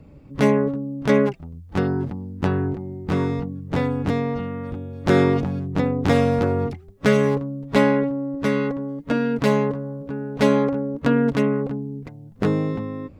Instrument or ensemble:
acoustic guitar